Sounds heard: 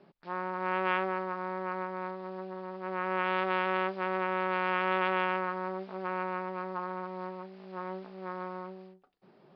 trumpet, brass instrument, musical instrument, music